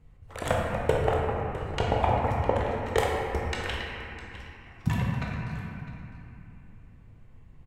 Rummaging Through Wooden Toys v3 - tight micing
An attempt to fill a request for the sound of rummaging through a wooden chest (trunk) filled with wooden toys...tight mic placement for variation.
Gear: Zoom H6, XYH-6 X/Y capsule (120 degree stereo image), Rycote Windjammer, mounted on a tripod, various wooden toys/items.
ADPP, antique, chest, close, foley, latch, latches, lock, locks, mic, objects, tight, trunk, wood, wooden